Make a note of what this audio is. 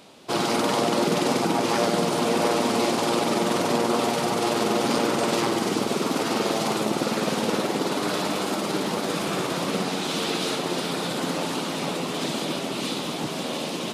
A helicopter gradually coming closer and then cutting the engines.
Helicopter, Flight, Aircraft, Chopper, Plane